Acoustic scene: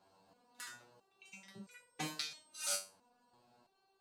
restroom